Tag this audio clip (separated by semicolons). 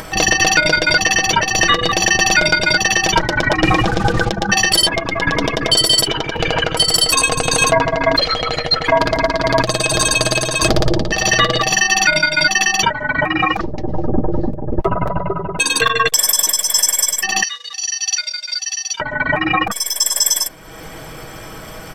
phone; mobile; cell; call